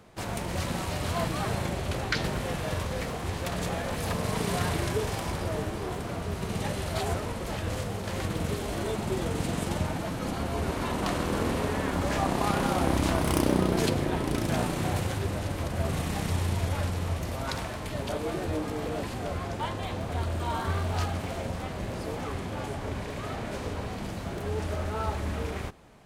market ext night on busy boulevard voices and scratchy steps and throaty motorcycles pass nice textures1 Kampala, Uganda, Africa 2016
Africa, boulevard, busy, ext, market, motorcycles, night, people, steps, Uganda, voices